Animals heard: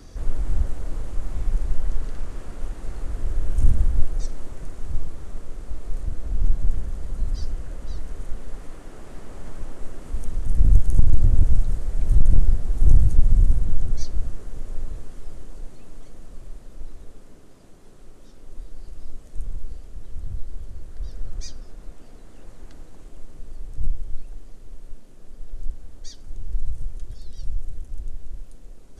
Hawaii Amakihi